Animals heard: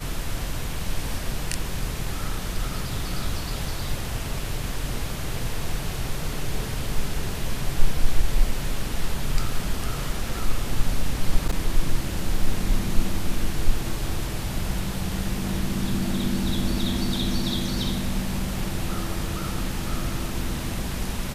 American Crow, Ovenbird